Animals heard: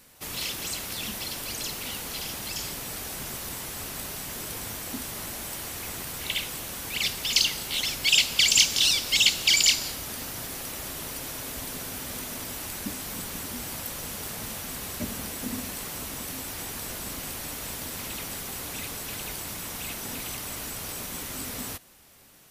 White-browed Sparrow-Weaver